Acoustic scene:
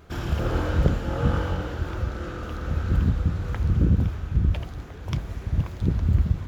street